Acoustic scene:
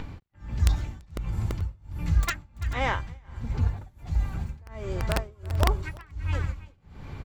car